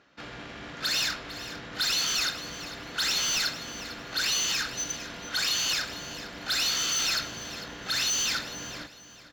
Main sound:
slide rail